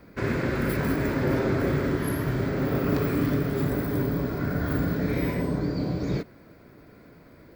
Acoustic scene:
residential area